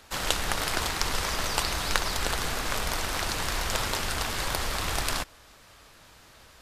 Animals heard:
Chestnut-sided Warbler